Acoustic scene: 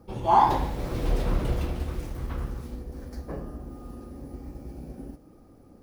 elevator